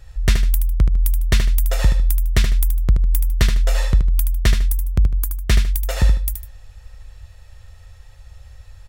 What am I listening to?
Minimal Techno Basic Beat
Simple "minimal" beat. 808 kicks, piercing high hi-hats, and open hi-hats.
808, hi-hats, kick, minimal-techno, open, techno